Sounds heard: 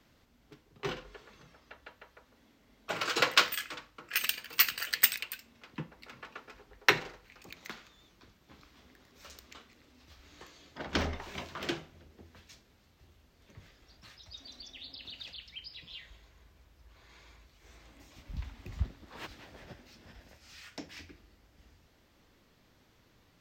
door open close, keychain, wardrobe drawer open close